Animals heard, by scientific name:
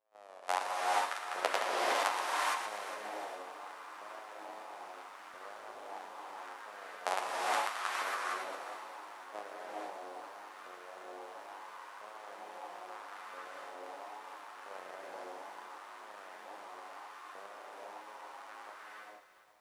Omocestus petraeus